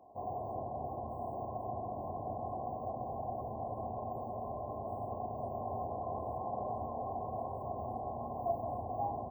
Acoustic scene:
bus